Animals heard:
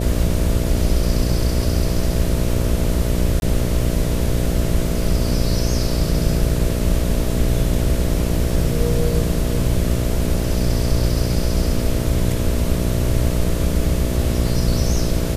Dark-eyed Junco, Magnolia Warbler